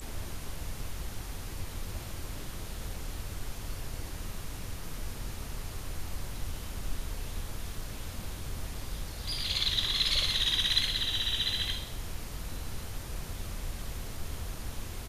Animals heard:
Hairy Woodpecker